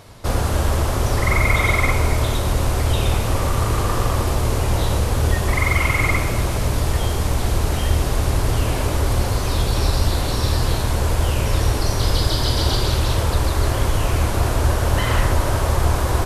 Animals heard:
Common Yellowthroat, Gray Catbird, Northern Waterthrush, Red-bellied Woodpecker